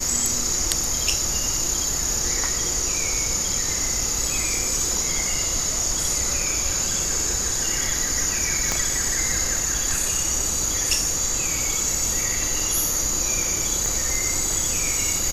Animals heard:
Buff-throated Woodcreeper, Hauxwell's Thrush, unidentified bird